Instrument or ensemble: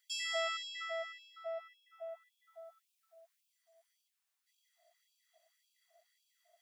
harpsichord